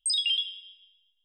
Heal - Rpg
Created from an altered version of the "sine jingle" audio I uploaded,
this clip is meant to mimic the sound of casting a healing spell in an rpg.
This sound, like everything I upload here,